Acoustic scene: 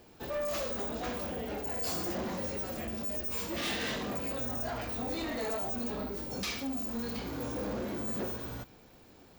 cafe